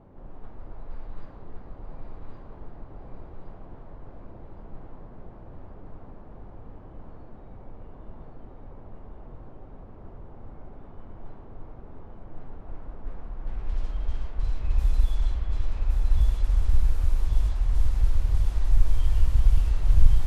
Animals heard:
Hermit Thrush, Ovenbird